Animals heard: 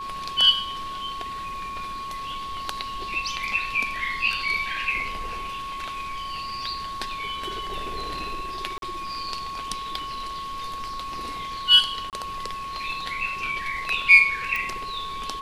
Iiwi, Red-billed Leiothrix